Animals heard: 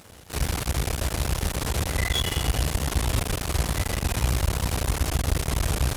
Wood Thrush